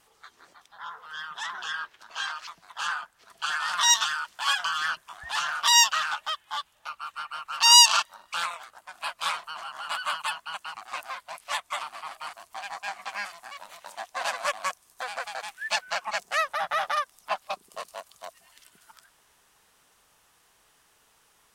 Graznido de Ocas, pastor en la pradera de El Egido.
Geese honking, gooseherd in the meadow of El egido
Grabado/recorded 30/10/14
ZOOM H2 + SENNHEISER MKE 400